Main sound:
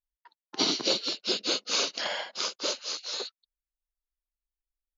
sniff